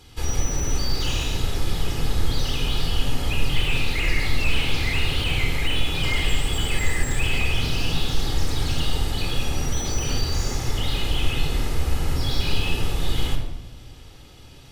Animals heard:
Black-and-white Warbler, Black-throated Green Warbler, Ovenbird, Red-eyed Vireo, Rose-breasted Grosbeak, White-throated Sparrow